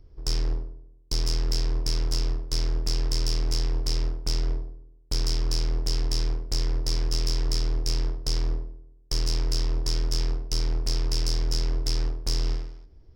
Some recordings using my modular synth (with Mungo W0 in the core)
Synth, Modular, Mungo, Analog, W0